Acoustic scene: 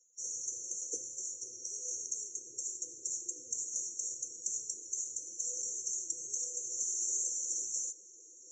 car